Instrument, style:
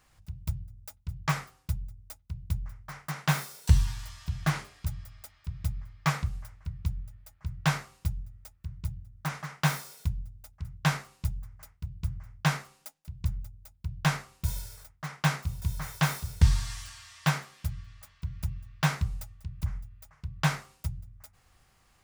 drum kit, hiphop